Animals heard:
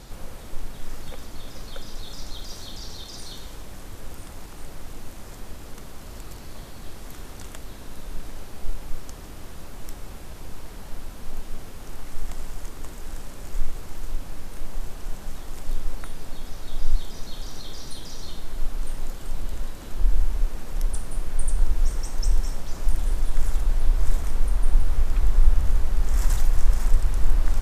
Eastern Chipmunk, Ovenbird